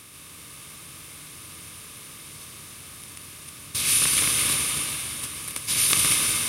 turn pages
book, pages